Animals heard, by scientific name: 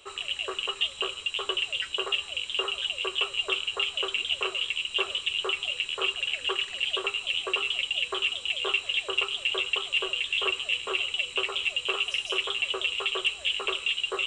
Boana bischoffi, Boana faber, Physalaemus cuvieri, Scinax perereca, Sphaenorhynchus surdus